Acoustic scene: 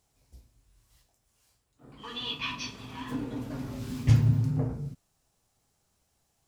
elevator